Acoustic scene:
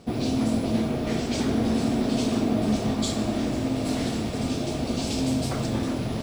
elevator